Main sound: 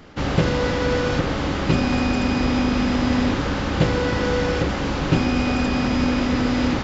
slide rail